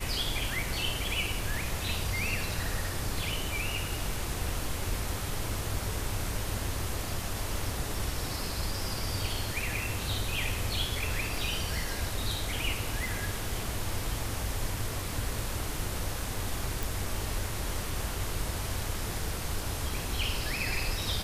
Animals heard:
Black-headed Grosbeak, Orange-crowned Warbler